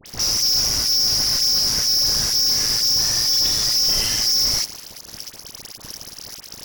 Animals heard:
Cinnamon-rumped Foliage-gleaner, Dusky-throated Antshrike, Gray Antbird, Ringed Antpipit